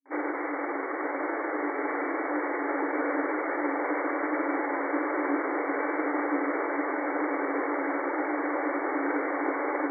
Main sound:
fan